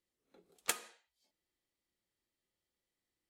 Fuze Switch Flick
Flipping a fuse switch
button, Flick, Fuze, metallic, click, Fuse, Switch